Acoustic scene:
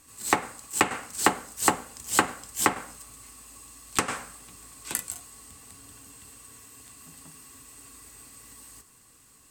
kitchen